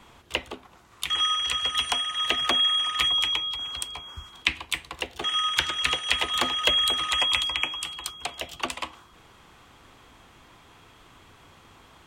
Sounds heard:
keyboard typing, phone ringing